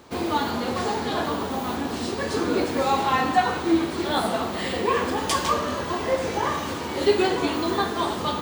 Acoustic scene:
cafe